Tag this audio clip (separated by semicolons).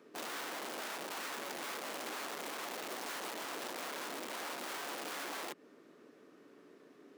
california; sherman-island